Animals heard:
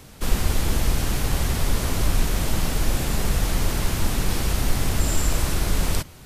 Brown Creeper